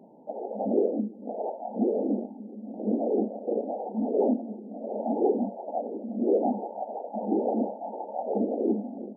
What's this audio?
A heart sonogram…but the patient doesn't seem to be human. Sample generated via computer synthesis.
Beat, Weird, Synthetic, Sonogram, MRI, Alien, Strange, Sci-Fi, Heart, Inhuman